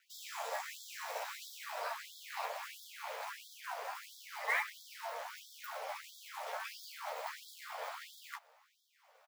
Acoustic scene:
street